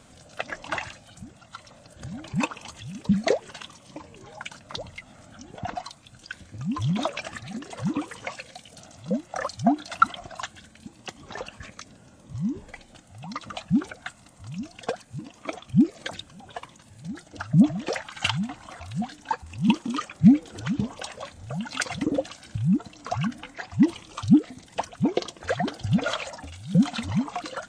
ELEMENTS WATER 02 Phasin-bubbles
Sound created for the Earth+Wind+Fire+Water contest
recordings of some water bubbles running smoothly
varying pitch and time, equalisation, panning and presence to each one
a bandpass filter was used fo the entire group
Then gently phased for add that liquid deepness feeling.
Small amount of delay and a touch of reverb.
Planned as a score sequence, is an ttempt to recreate
an immersion in a liquid world (like the Earth ; )
bubbles, underwater, liquid, fx, water, immersion